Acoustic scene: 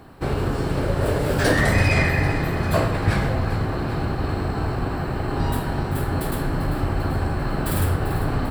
elevator